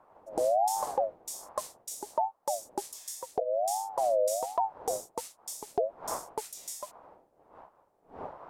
Just some beat